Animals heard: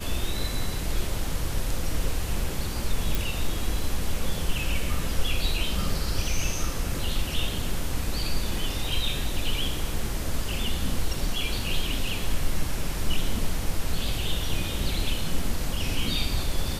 American Crow, Black-throated Blue Warbler, Eastern Wood pewee, Red-eyed Vireo, Wood Thrush